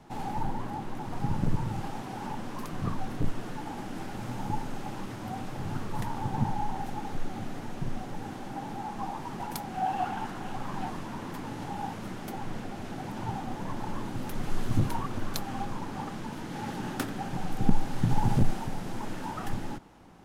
Strong wind whistling trough a closed restaurant awning, near the beach. Sea waves at the background. Recorded with a minidisc, stereo mic and portable preamp.